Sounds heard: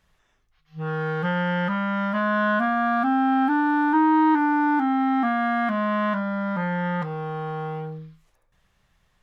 wind instrument and woodwind instrument, musical instrument, music